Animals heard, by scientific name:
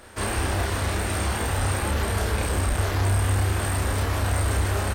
Tettigonia viridissima